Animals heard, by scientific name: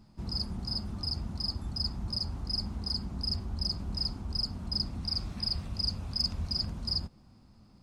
Gryllus pennsylvanicus